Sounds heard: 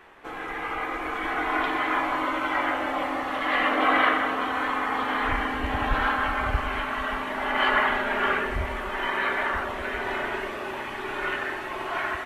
aircraft, vehicle